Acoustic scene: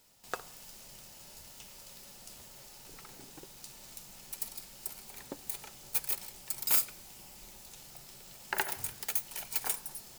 restaurant